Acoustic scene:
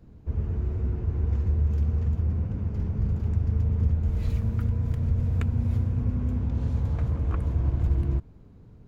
car